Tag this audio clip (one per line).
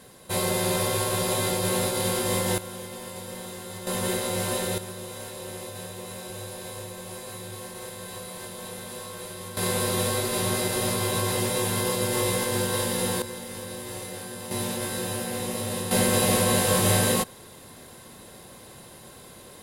digital
ominous
witch-house